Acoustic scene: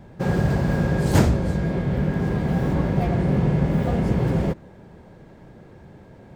subway